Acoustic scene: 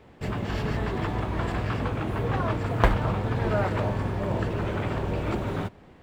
crowded indoor